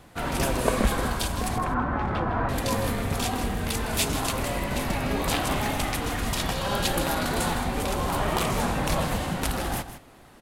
0358 People talking
People talking at the entrance of the National Folk Museum next to Gyeongbokgung Palace.
20120711
seoul, field-recording, voice, korea, footsteps, korean